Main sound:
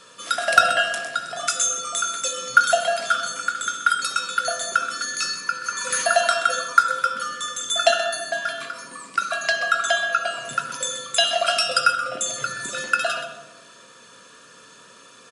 sheep or goat bleat